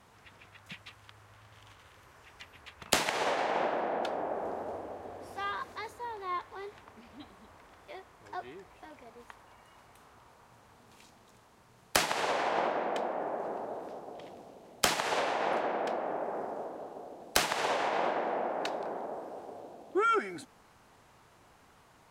AR15 Outdoor Echo
Colt AR-15, .223 caliber rifle, fired outside. Recorded on a Cannon T4i. Some camera lens noise
M16, colt, echo, outdoors, outside, rifle, shooting, shot, weapon